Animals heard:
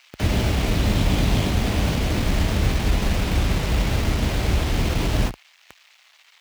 Purple Finch